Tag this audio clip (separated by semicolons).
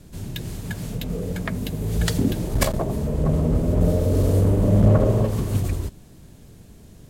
CZ; Czech; Panska; car; ride